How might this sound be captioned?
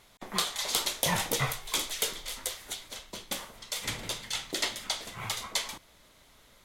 Dog walks
Theres a dog walking